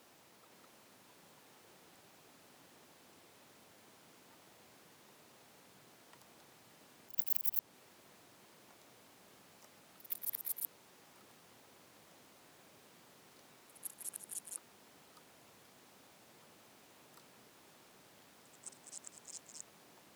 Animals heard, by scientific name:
Antaxius chopardi